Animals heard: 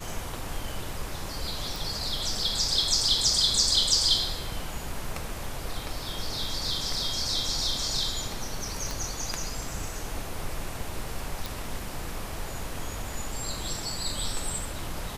Blackburnian Warbler, Common Yellowthroat, Golden-crowned Kinglet, Least Flycatcher, Ovenbird